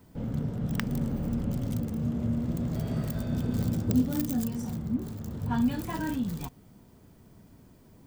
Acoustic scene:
bus